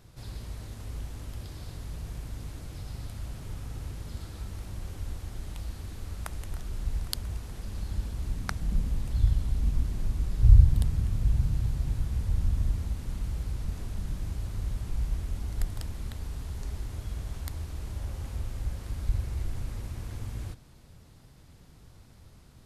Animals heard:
American Goldfinch